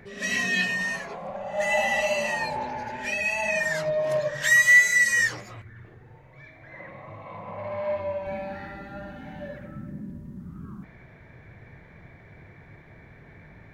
little house of pain
My reconstruction of the sound coming out from the island of Doctor Moreau (a tribute to H.G.
with several pitch and pan changes.
animal-experimentation, animal-welfare, Campus-Gutenberg, vivisection, animal-rights, grotesque, pain, death, scream, Dr-Moreau, suffering, horror, cruelty, Medical-science